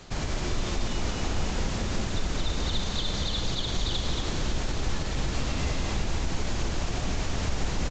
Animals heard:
Hermit Thrush, Ovenbird